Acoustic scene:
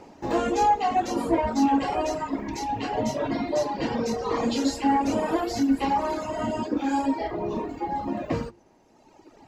cafe